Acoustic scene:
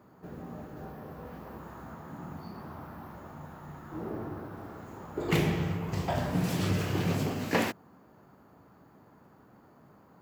elevator